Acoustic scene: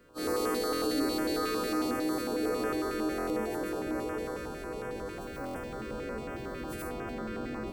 subway